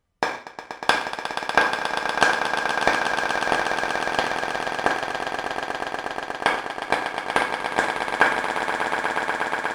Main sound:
hammer